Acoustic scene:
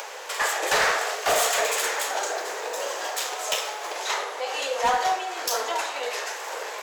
crowded indoor